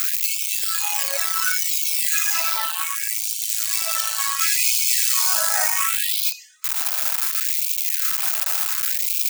southern synth rap loop
Im more into making Northern HipHop Beats. Here is an old clip of what was an attempt to create southern rap.
loop, rap, hiphop, Synth, southern, music, keyboard